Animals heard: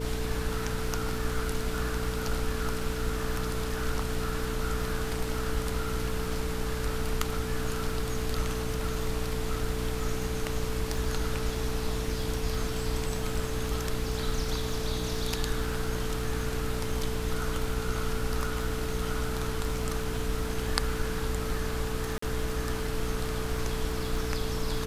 American Crow, Ovenbird